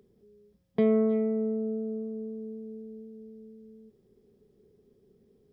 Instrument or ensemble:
electric guitar